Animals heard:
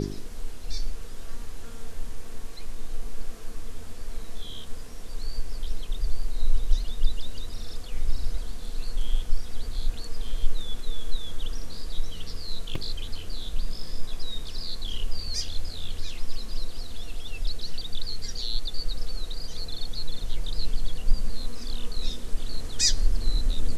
Eurasian Skylark, Hawaii Amakihi